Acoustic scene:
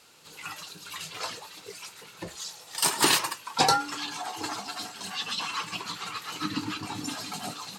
kitchen